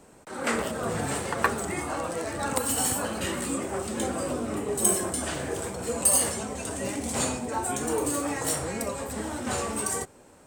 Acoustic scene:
restaurant